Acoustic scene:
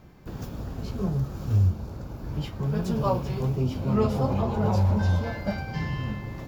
elevator